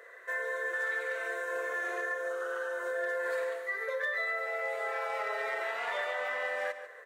Short tune I made while messing around with music for podcasting. All made in ProTools.
Loop, mood, Ambient